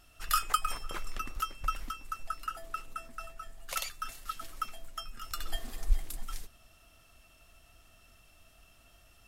grece naxos walking 3
A man is walking in a small path near Tsikalario in the greek island of Naxos. He talks to the goat and stops to take some photos. Wind can be heard.
birds, breath, circadas, greece, immersive, naxos, tsikalario, walk, walking, wind